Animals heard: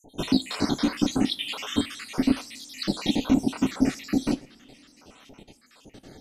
Black-throated Blue Warbler, Red-eyed Vireo